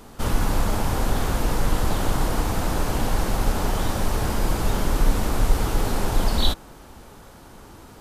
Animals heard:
Ovenbird, Red-eyed Vireo